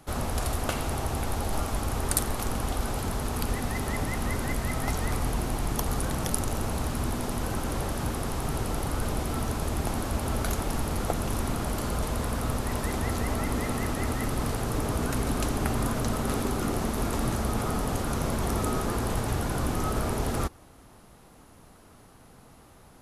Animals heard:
Canada Goose, White-breasted Nuthatch